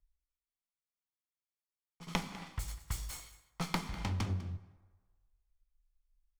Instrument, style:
drum kit, funk